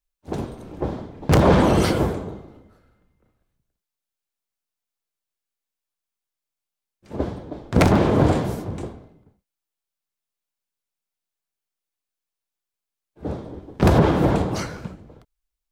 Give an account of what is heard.
thud impact wrestling ring heavy wrestler fall on mat +breath exhale
fall, heavy, impact, mat, ring, thud, wrestler, wrestling